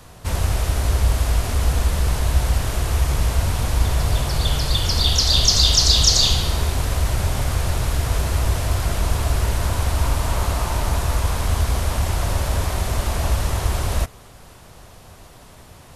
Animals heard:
Ovenbird